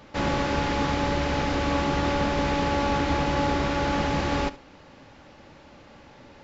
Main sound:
fan